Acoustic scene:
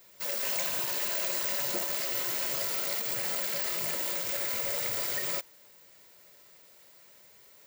restroom